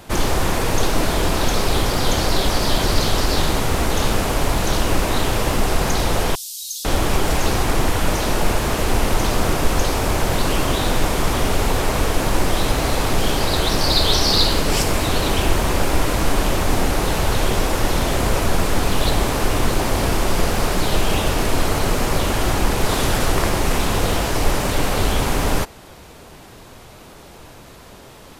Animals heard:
Common Yellowthroat, Least Flycatcher, Ovenbird, Red-eyed Vireo